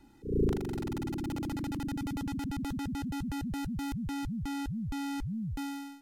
Dropping and buzzing
8-bit, 8bit, arcade, chip, chippy, decimated, game, lo-fi, noise, retro, video-game